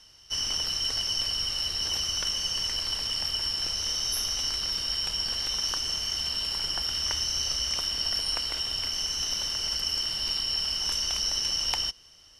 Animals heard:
White-eared Ground-Sparrow